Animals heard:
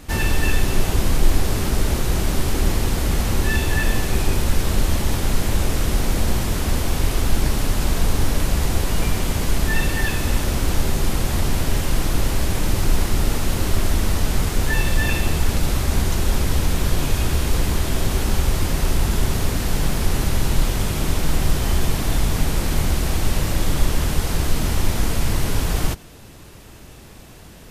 Blue Jay